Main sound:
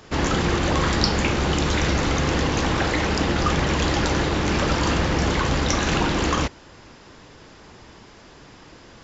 pump